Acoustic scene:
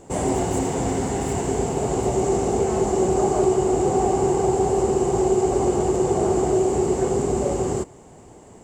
subway